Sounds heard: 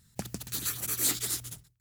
writing, domestic sounds and home sounds